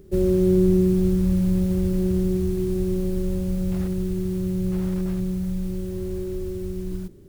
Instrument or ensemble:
grand piano